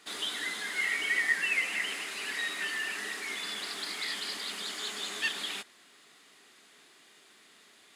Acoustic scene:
park